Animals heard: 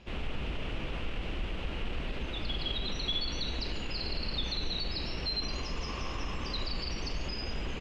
Hairy Woodpecker, Winter Wren